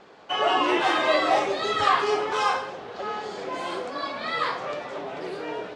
TRATADA190127 0790 organizada ja ganhou
Radio Talk - Stadium - Recording - Soccer - Ambience
Ambience, Ambient, Drum, Recording, Soccer, Talk